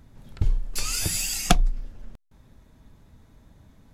Desk Chair Piston
Recorded 11mins before upload, created for a college project, the sound of a deskchair lowering.
Hope you find a use for it!
chair, piston